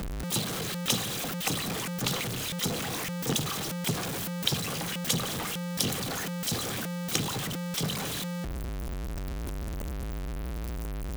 Footstep Water
Footsteps recorded in a school studio for a class project.
feet, foot, footstep, footsteps, step, steps, walk, walking